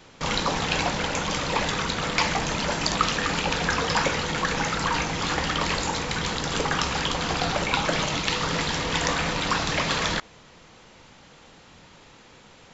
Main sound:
pump